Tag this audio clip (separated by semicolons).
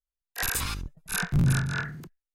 random; glitch